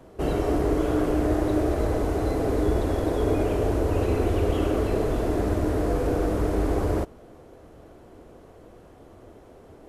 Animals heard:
unidentified bird